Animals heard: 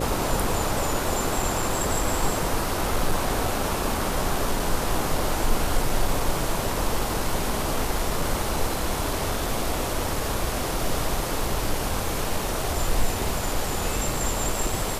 Golden-crowned Kinglet, Mountain Chickadee, Red-breasted Nuthatch